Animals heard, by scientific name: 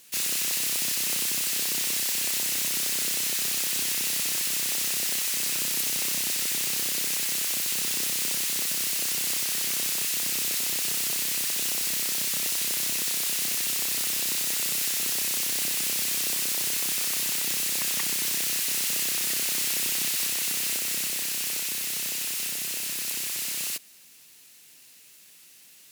Leptophyes punctatissima